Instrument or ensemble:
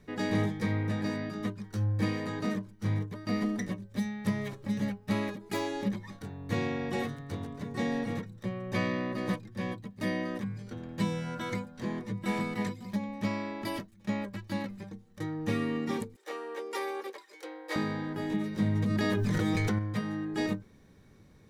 acoustic guitar